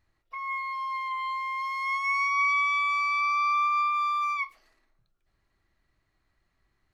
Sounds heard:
wind instrument and woodwind instrument, musical instrument, music